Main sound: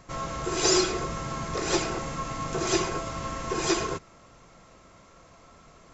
slide rail